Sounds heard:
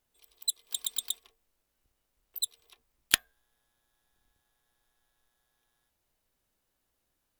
mechanisms